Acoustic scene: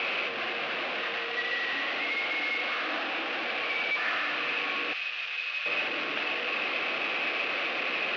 elevator